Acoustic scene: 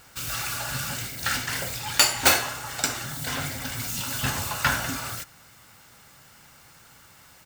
kitchen